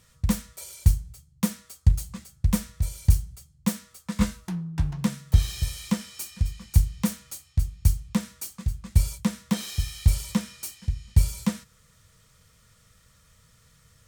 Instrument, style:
drum kit, jazz